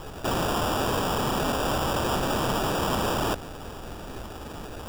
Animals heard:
Tufted Titmouse